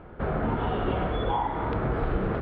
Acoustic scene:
elevator